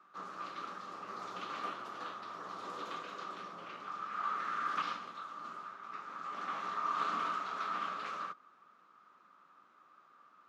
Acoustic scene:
restroom